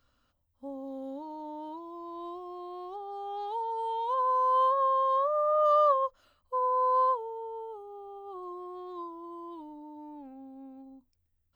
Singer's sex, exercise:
female, scales